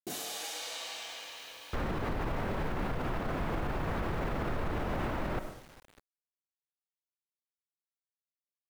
Marching Hand Cymbal Pair Volume 12
This sample is part of a multi-velocity pack recording of a pair of marching hand cymbals clashed together.